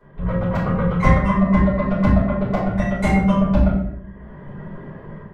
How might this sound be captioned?
bird on a fence song - 120bpm
A little bird started singing on a fence next to my window and I started imitating him with my Stones of Skiddaw midi player, added in an accompaniment.